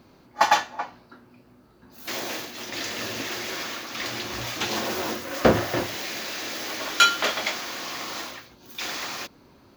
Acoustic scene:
kitchen